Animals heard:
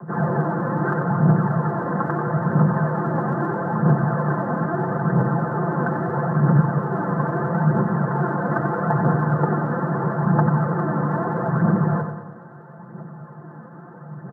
American Crow, Black-throated Blue Warbler, Eastern Wood pewee, Ovenbird, Red-eyed Vireo